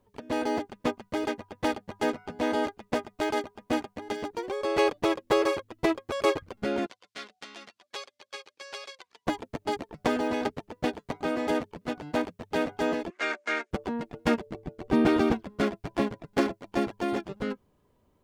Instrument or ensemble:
acoustic guitar